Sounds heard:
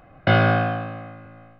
piano, keyboard (musical), musical instrument, music